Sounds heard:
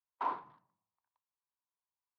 gunshot and gunfire, explosion